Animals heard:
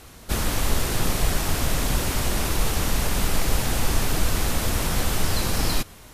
Black-throated Blue Warbler